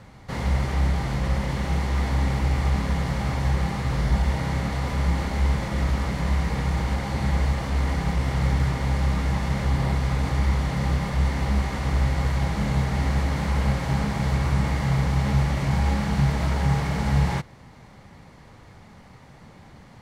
Recorded with a ZOONM pocket recorder , Traffic in tunnel ( Aachen -Eilendorf ), where i played some notes on a flute , editted with audacity. ( pitched down )